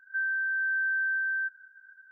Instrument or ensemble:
clarinet in bb